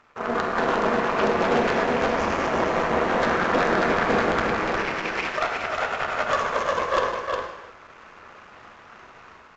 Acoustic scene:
restroom